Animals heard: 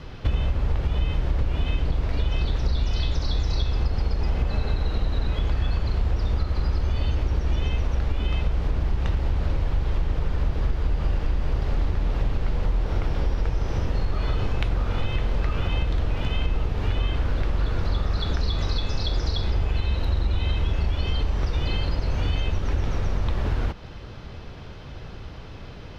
American Crow, Black-throated Green Warbler, Ovenbird, Red-breasted Nuthatch, Winter Wren